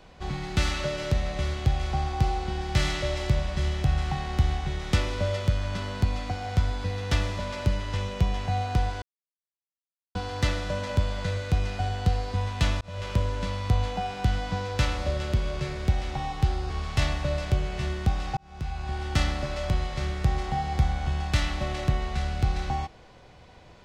Electropop Base Loop.
Edited in abletonlive,Massive And Sylenth1 synths.